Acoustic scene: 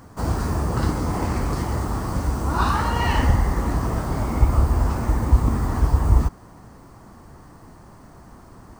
park